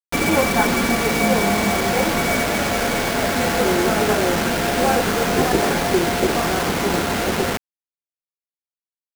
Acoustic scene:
subway